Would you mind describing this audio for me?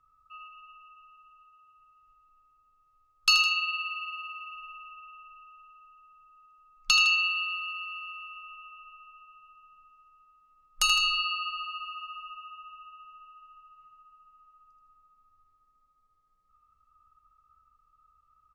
Bell Short Quiet Tings
Quiet tings made by gently tapping a 6" bell with the clapper. Recorded with an RV8 large diaphram condensor mic.
Bell, Ringing, Ting